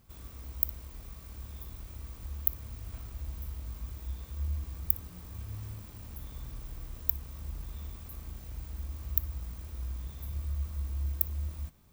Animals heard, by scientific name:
Leptophyes laticauda